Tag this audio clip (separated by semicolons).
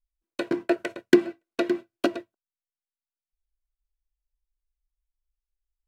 congatronics; bongo; loops; samples; tribal; Unorthodox